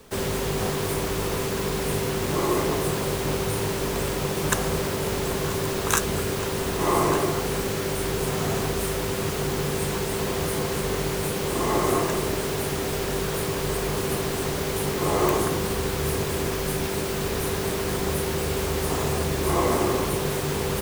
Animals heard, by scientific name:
Eupholidoptera smyrnensis